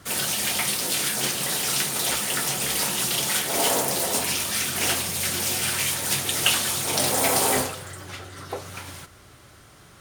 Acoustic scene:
kitchen